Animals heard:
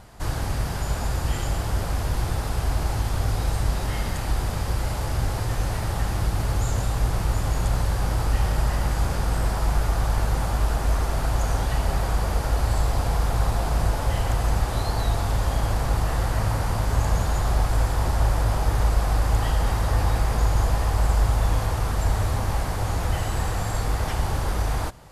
Eastern Wood-Pewee